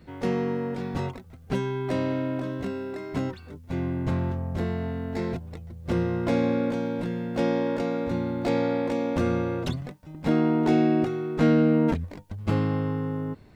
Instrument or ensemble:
acoustic guitar